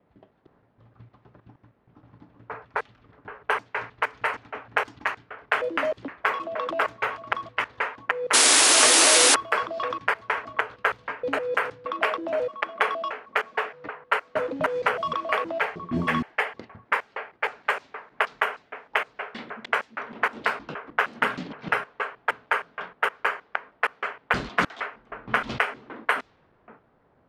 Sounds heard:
keyboard typing, phone ringing, window open close